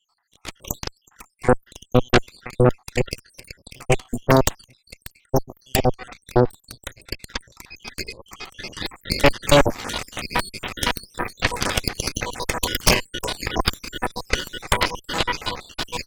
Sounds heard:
keyboard typing, vacuum cleaner